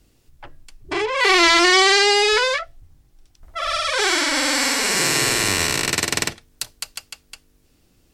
Squeaky Door Hinge
A very squeaky door being open and closed in a recording booth, kind of spooky sounding
Recorded with the nearest mic (a dynamic Shure microphone, model unknown) with some noise removal applied afterwards.